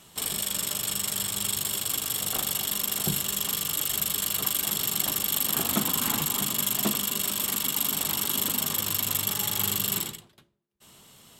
Electronic Gate Open 03
start, motor, machine, engine, gate